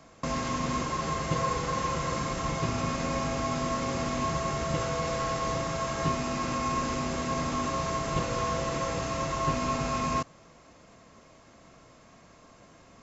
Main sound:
slide rail